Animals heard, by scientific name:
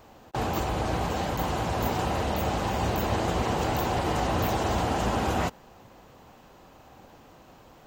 Phaneroptera nana